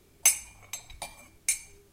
spoon cup 3
Dropping a spoon in a cup.